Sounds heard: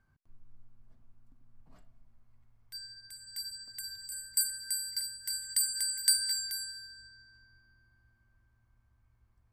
bell